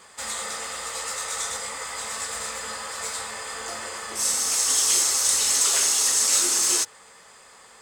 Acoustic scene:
restroom